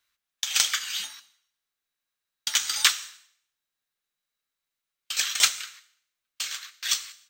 Kitchen Items
Recorded in the kitchen, filtred in Ableton Live 9.
I used gate, eq, compressor (3 times), reverb, erosion and chorus.
As I think, it'll be cool to use with another snare sound.
The recording made on iPhone 5s.
it's interesting to know how you used the sound.